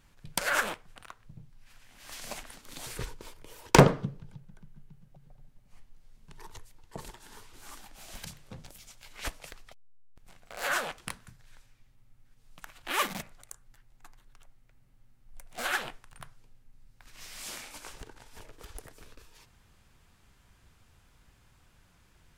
unzip leather boots, take off and drop on wood floor
boots, drop, floor, leather, off, take, unzip, wood